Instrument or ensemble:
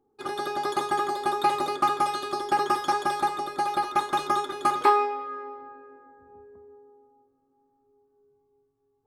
dan tranh